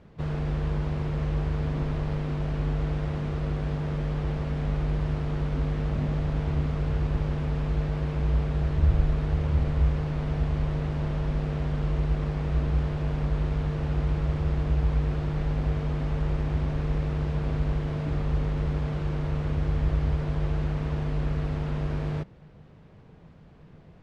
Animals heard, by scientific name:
Chorthippus dichrous